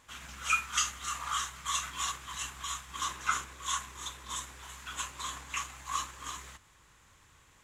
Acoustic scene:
restroom